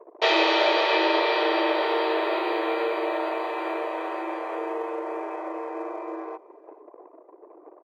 One-shot from Versilian Studios Chamber Orchestra 2: Community Edition sampling project.
Instrument: Percussion
Note: D#3
Midi note: 51
Midi velocity (center): 3197
Room type: Large Auditorium
Microphone: 2x Rode NT1-A spaced pair, AT Pro 37's overhead, sE2200aII close
Performer: Justin B. Belanger
midi-note-51, dsharp3